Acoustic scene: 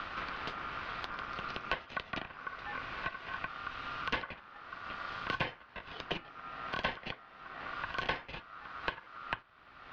kitchen